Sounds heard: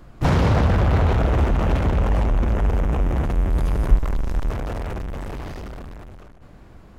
explosion